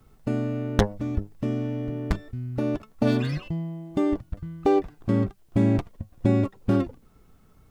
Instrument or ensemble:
acoustic guitar